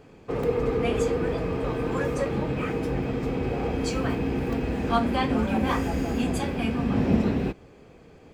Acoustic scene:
subway